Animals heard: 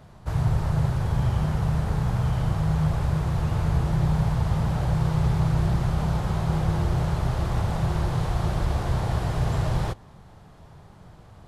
Blue Jay